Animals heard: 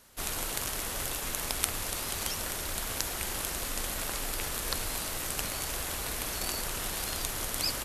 Hawaii Amakihi, Warbling White-eye